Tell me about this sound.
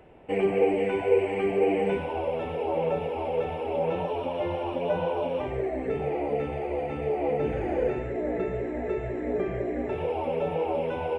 4 beats per measure bass voice with piano combo. Might be useful as music intro. Created with MU. Gently edited in Audacity.
loop, beat